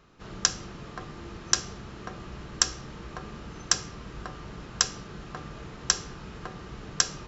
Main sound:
valve